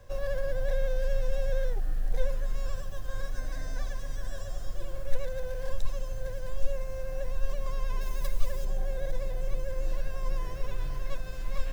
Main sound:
mosquito